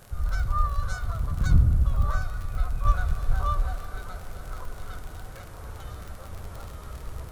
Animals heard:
Canada Goose, Tufted Titmouse